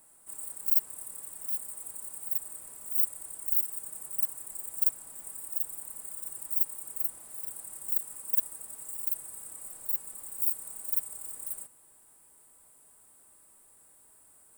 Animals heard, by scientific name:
Pholidoptera femorata